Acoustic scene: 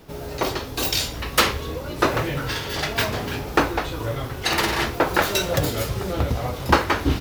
restaurant